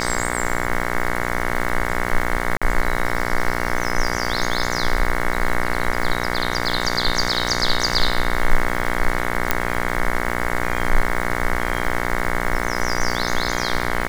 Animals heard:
Black-and-white Warbler, Black-throated Blue Warbler, Blue Jay, Chestnut-sided Warbler, Ovenbird